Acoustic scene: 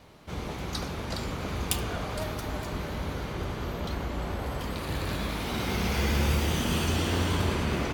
residential area